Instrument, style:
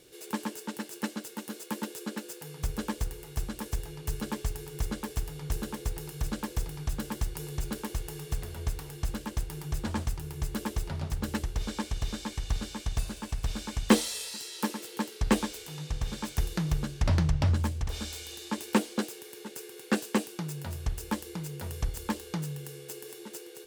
drum kit, jazz